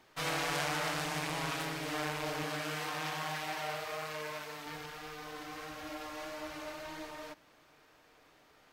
15Y08M20-Drone Take Off 01
A quadcopter-style drone takes off, and hovers at a distance.
Swarm, Drone, Bee, Propelllers